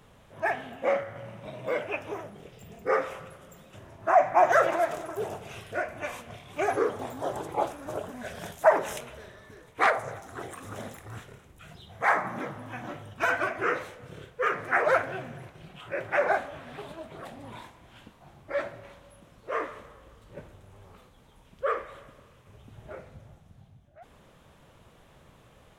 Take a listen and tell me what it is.
Two enormous dogs are playing by pulling a deflated ball. One person says "go ahead" when I pass too close to them.
Recorded with a Sennheiser Ambeo Smart Headphones.
Normalized, hum and hiss reduction with Audacity.